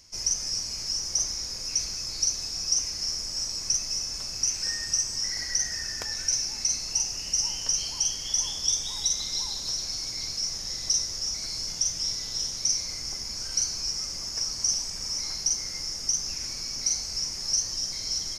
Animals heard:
Black-faced Antthrush, Black-tailed Trogon, Dusky-capped Greenlet, Dusky-throated Antshrike, Hauxwell's Thrush, Purple-throated Fruitcrow, unidentified bird